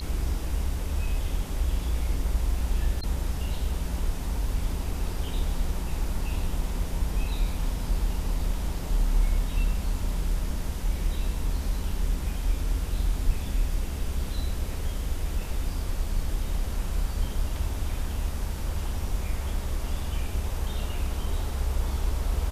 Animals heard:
Red-eyed Vireo